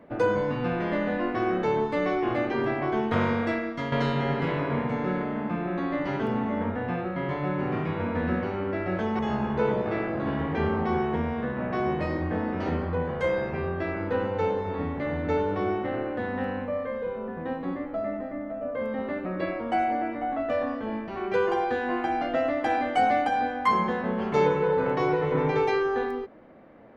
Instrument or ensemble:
solo piano